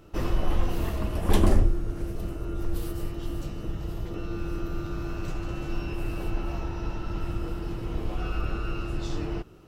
Metro Underground Tube Warsaw PL
Tube, Metro, Subway in Warsaw Poland
subway, tube, underground